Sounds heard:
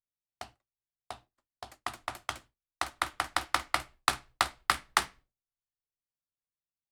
computer keyboard, typing, domestic sounds and home sounds